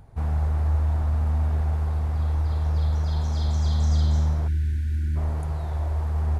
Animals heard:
Ovenbird